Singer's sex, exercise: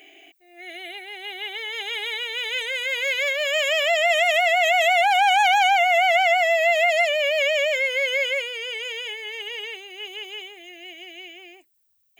female, scales